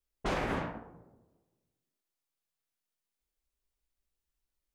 A firing SFX from a battle rifle, artificially created with Audacity.
Battle, Gunshot, Rifle